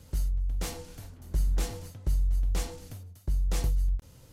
Breaks Fat Hammer Beat 04
big beat, dance, funk, breaks